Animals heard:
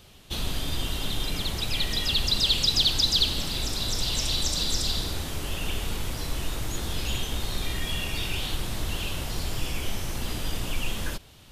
Black-throated Green Warbler, Ovenbird, Red-eyed Vireo, Veery, Wood Thrush